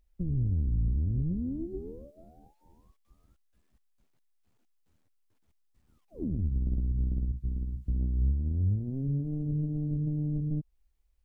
Wobbly synthetic effect
A synthesized wobbly effect sound. Can be useful as an effect for various media productions.